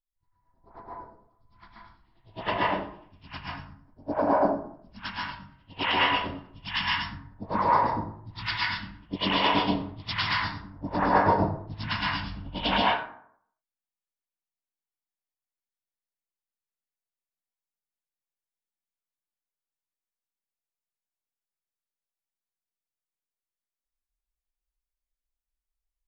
A noise rising.